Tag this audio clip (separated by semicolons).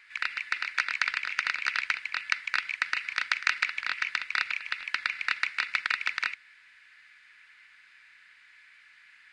clicks; geiger-counter; radioactivity; sound-design